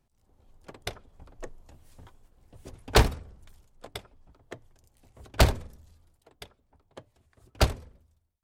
Car door open and close